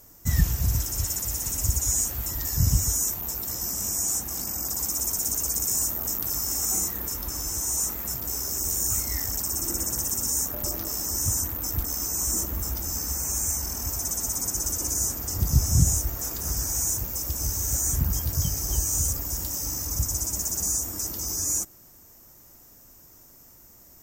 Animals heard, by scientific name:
Amphipsalta cingulata